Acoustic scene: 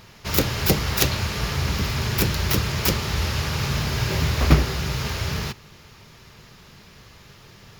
kitchen